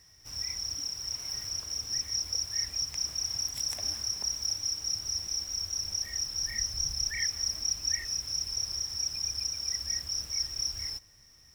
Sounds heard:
cricket, insect, wild animals, animal